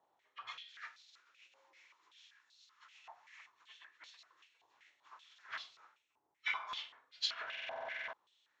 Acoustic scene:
kitchen